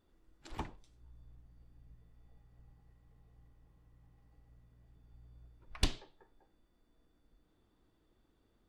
fridge door close 01
closing a fridge door